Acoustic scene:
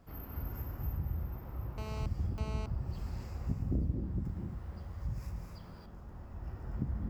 street